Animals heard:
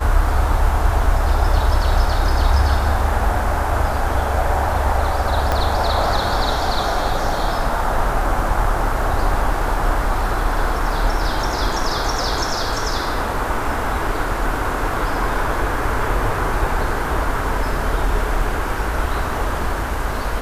Ovenbird, Red-eyed Vireo